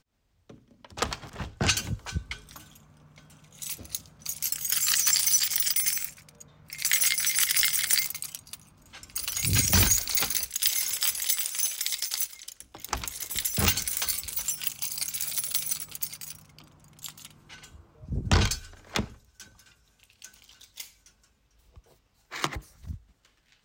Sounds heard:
keychain, window open close